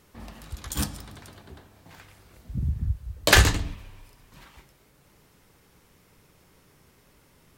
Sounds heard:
door open close, footsteps, keychain